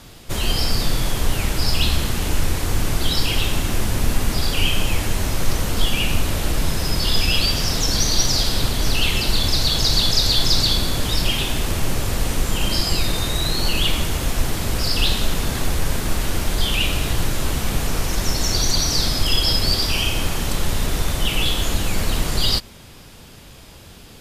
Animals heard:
Black-throated Green Warbler, Blackburnian Warbler, Chestnut-sided Warbler, Eastern Wood pewee, Ovenbird, Red-eyed Vireo